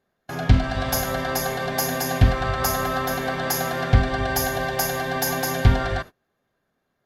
A short segment of music with a decidedly Egyptian theme to it. Has a very fast tempo as it was created for an endless runner game.
egyptian, themesong, arabian, music